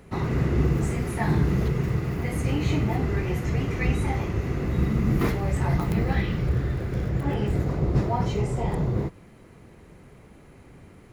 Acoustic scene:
subway